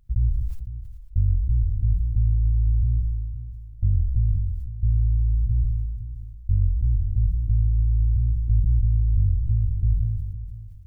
Zulu 90 C Dub Bassline
Roots rasta reggae
rasta, Roots, reggae